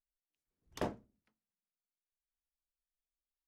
Bathroom door slam shut harder
Slamming a bathroom door shut. It was recorded with an H4N recorder in my home.